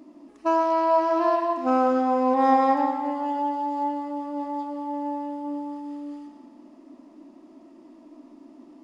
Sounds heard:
wind instrument and woodwind instrument, musical instrument, music